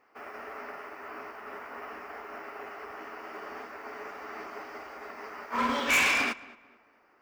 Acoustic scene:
elevator